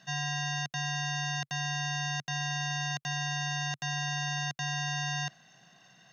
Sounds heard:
alarm